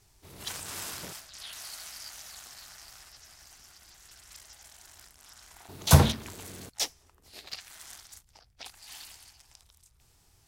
Stabbing, Cutting, and spurting artery
Stabbing, cutting, and spurting blood,
stabbing, cutting